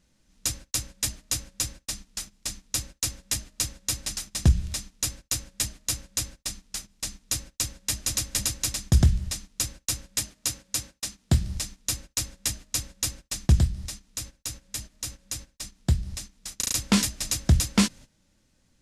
Composure Beat 2
stuff, cut, hiphop